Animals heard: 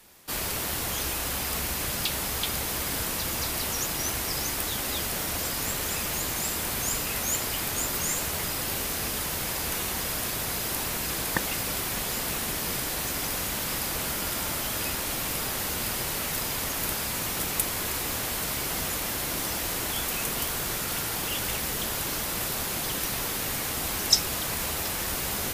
Red-cheeked Cordonbleu